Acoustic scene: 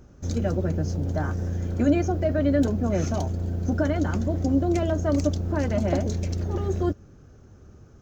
car